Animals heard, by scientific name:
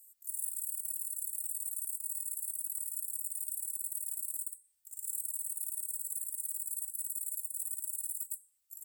Calliphona koenigi